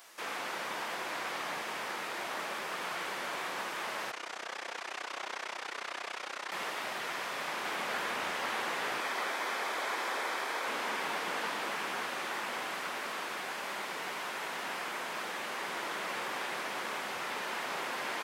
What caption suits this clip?
Wind Through Trees
Recorded on a Zoom H4n with a shotgun microphone protected by a Rycote Cyclone wind-shield. The wind was blowing strongly through a small copse. This was in November and there were very few leaves left on the trees.
field-recording, nature, ambient-sound